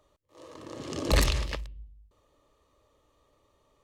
Monster Step Foreleg 1/2
beast, creature, foreleg, heavy, horror, monster, run, scary, sounddesign, step, walk